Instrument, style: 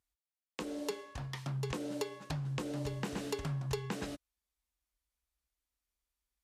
drum kit, soul